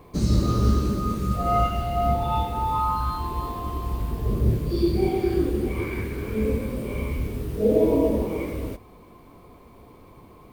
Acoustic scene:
elevator